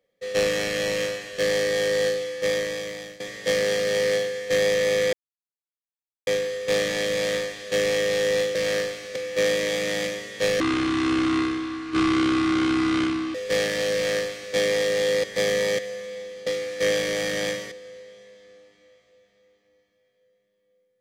Buzzer Alarm 1
A klaxon alarm.
Made in FL Studio.
Hunting trolls since 2016!
BTC: 36C8sWgTMU9x1HA4kFxYouK4uST7C2seBB
BAT: 0x45FC0Bb9Ca1a2DA39b127745924B961E831de2b1
LBC: bZ82217mTcDtXZm7SF7QsnSVWG9L87vo23
alarm, alert, buzzer, emergency, klaxon, military, warning